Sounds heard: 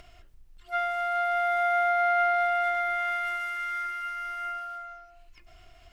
wind instrument and woodwind instrument, musical instrument, music